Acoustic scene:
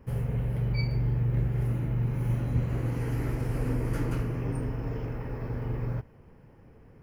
elevator